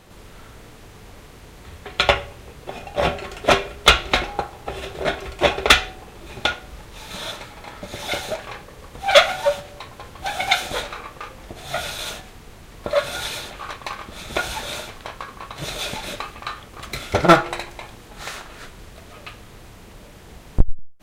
Tap unscrew old fire ext
Tapping on various parts of an old brass fire extinguisher with the handle end of a Stanley knife; then unscrewing the top, removing it, putting it back on and screwing it again. Recorded indoors onto minidisc with ECM-DS70P condenser mic at c. 1m range, unprocessed, some background noise.